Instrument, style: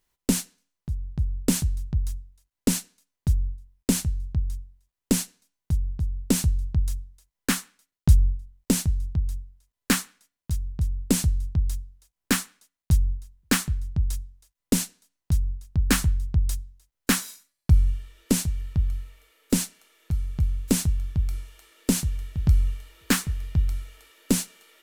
drum kit, funk